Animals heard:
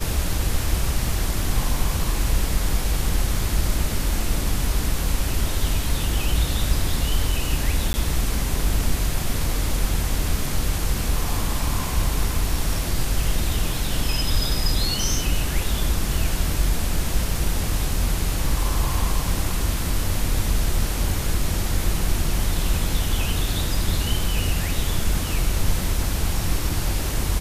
Black-throated Green Warbler, Hairy Woodpecker, Purple Finch